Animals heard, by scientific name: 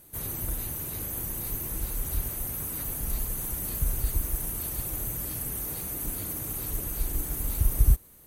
Pterophylla camellifolia